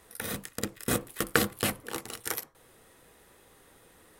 Scraping freezer ice with a knife